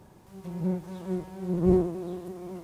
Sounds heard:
insect, wild animals, animal